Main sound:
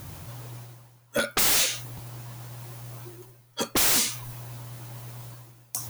sneeze